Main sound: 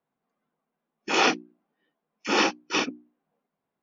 sniff